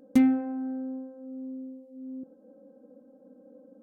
Looped, nylon string guitar note
single-notes, acoustic, guitar, nylon-guitar